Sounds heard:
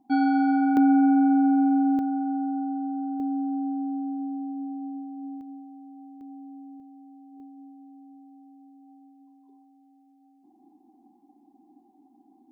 musical instrument, music